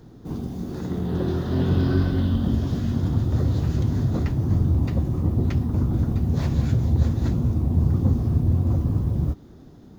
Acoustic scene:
car